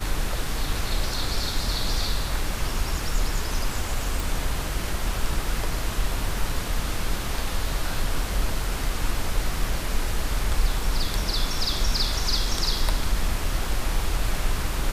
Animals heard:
Blackburnian Warbler, Ovenbird